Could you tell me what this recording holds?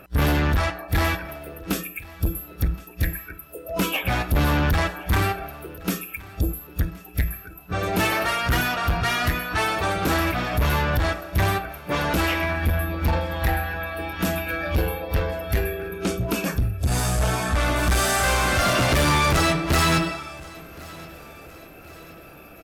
Agent (Intro Music)
ACTION, ADVENTURE, CINEMATIC, INVESTIGATE, MISSION, SPY